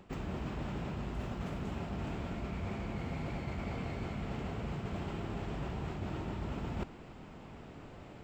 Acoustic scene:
subway